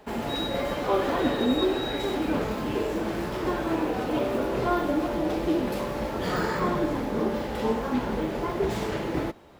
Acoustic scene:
subway station